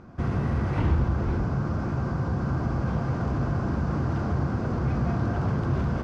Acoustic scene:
subway